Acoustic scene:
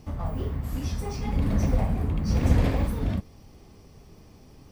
bus